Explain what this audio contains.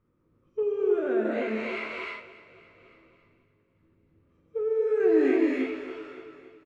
Bocejo/Efeito sonoro gravado nos estúdios de áudio da Universidade Anhembi Morumbi para a disciplina "Captação e Edição de áudio" do cruso de Rádio, Televisão e internet pelos estudantes: Bruna Bagnato, Gabriela Rodrigues, Michelle Voloszyn, Nicole Guedes, Ricardo Veglione e Sarah Mendes.
Trabalho orientado pelo Prof. Felipe Merker Castellani.